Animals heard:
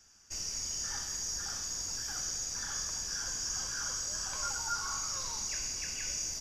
Buff-breasted Wren, Pale-vented Pigeon